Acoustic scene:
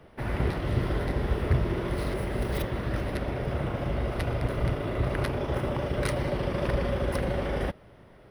residential area